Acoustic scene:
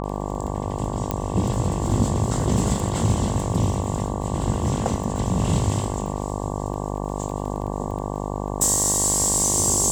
bus